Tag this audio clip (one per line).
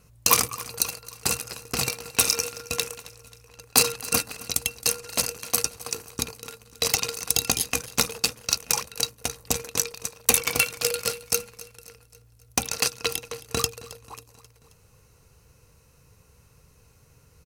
container
ice
Jabbing
liquid